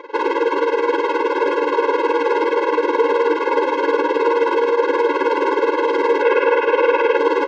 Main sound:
fan